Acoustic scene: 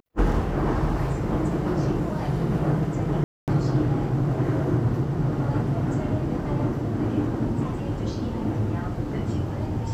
subway